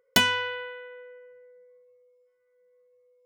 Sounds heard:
acoustic guitar, guitar, plucked string instrument, musical instrument, music